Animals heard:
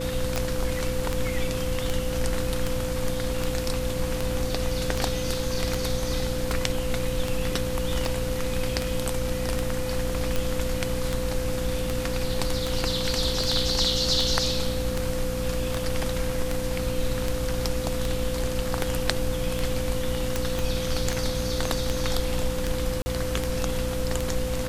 Ovenbird, Red-breasted Nuthatch, Red-eyed Vireo, Scarlet Tanager